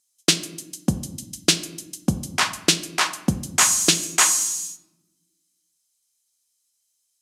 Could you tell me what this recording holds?
APE MONKEYS DANCE
DANCE, MONKEY